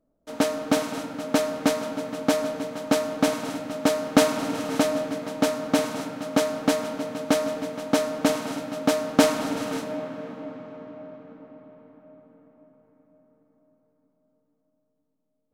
marching snare with reverb
drum, drumroll, hall, march, marching, military, roll, snare